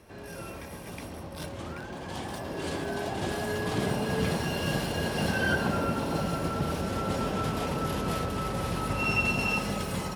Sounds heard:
train, rail transport, vehicle